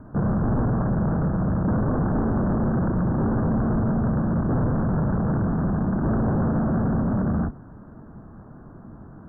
"...and hail weighing xx centners fell from the sky upon the humans...". Revelations.
I don't know how much one centner is, but someone told me it was many kilograms. Such ice pcs falling with a speed of 250 kilometers/hr must be extremly destructive.